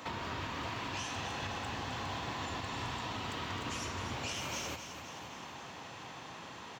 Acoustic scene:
park